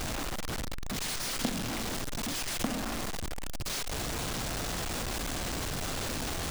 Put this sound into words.
candy bar drop
Picking up a dropping a snickers candy bar onto a wooden surface a bunch of times.